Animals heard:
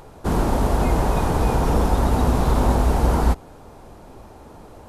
Tufted Titmouse